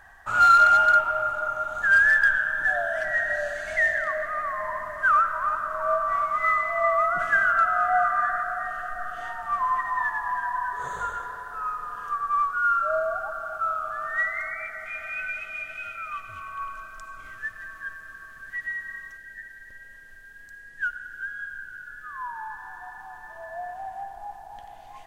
spooky whistling
Different human whistling layers overlapping each other with an echo effect.